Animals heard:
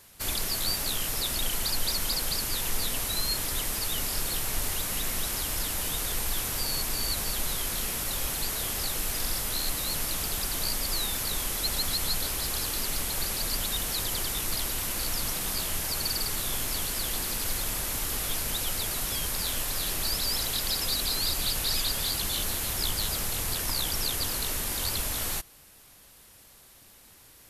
Eurasian Skylark